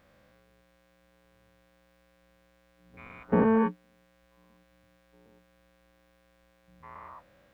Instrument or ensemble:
electric guitar